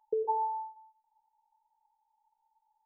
Feedback sound effect for a correct action